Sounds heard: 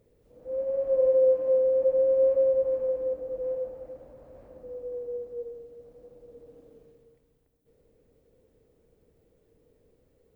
wind